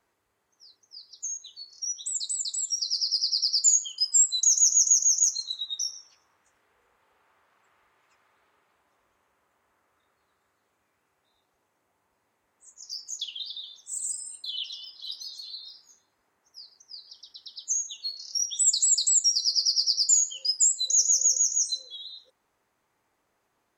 Dawn Lockdown 01
Dawn chorus from the back yard. Usually noisy, but the roads were quiet due to the lockdown May 2020. Manchester, UK.
ambience, field-recording, birds, nature, Dawn